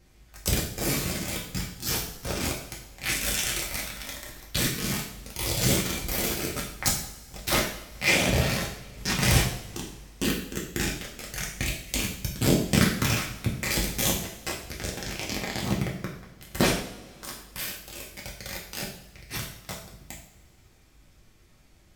Tearing T-Shirt Cloth
My hands vs a shirt.
Result of this recording session:
Recorded with Zoom H2. Edited with Audacity.
cloth, clothes, clothing, destroying, destruction, junk, material, recycling, synthetic, tear, tearing, trash